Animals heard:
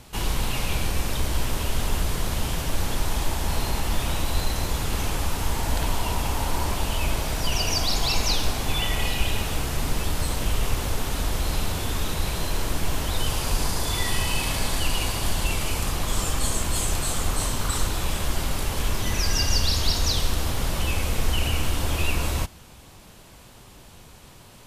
American Robin, Chestnut-sided Warbler, Eastern Wood pewee, Unknown Mammal, Wood Thrush